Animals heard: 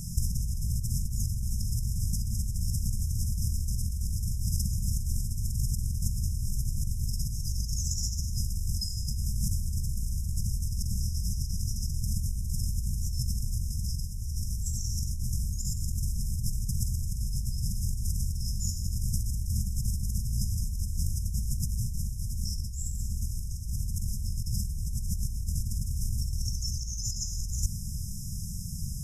American Crow, Black-capped Chickadee, Chestnut-sided Warbler, Gray Catbird, Ovenbird